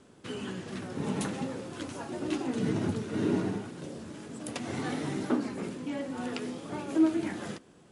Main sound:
speech